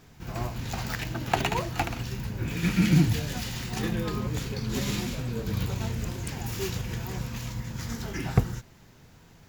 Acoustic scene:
crowded indoor